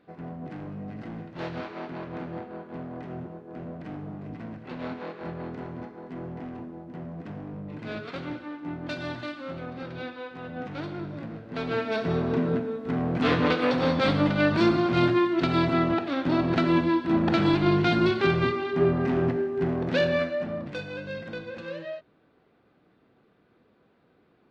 E-Major blues
12-bar blues in E Major, rhythm guitar and lead guitar with a tremolo effect and drive.
blues, electric, experimantal, experimental, guitar, instrumental, music